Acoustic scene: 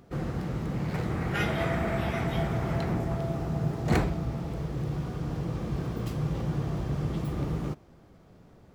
subway